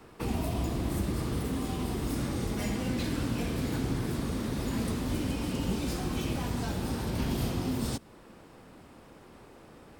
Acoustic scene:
subway station